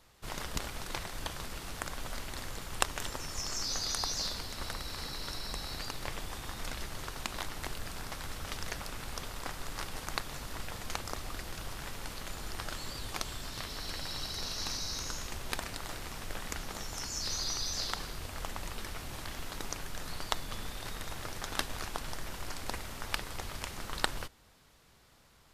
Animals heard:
Black-throated Blue Warbler, Blackburnian Warbler, Chestnut-sided Warbler, Eastern Wood pewee, Pine Warbler